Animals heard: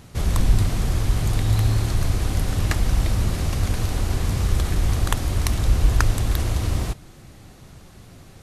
Eastern Wood-Pewee